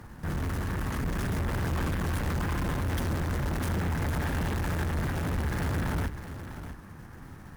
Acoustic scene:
car